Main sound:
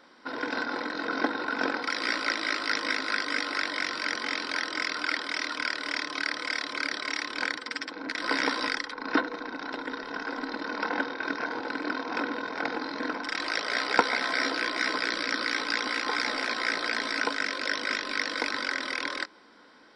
bicycle